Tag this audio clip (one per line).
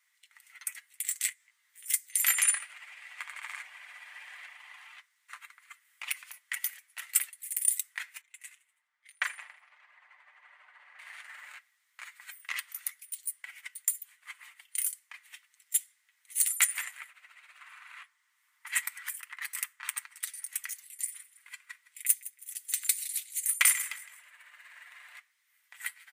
throw
rpg
game
coin-toss
dice
roll
rolling
die
throwing